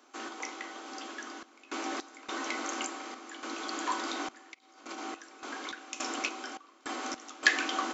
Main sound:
pump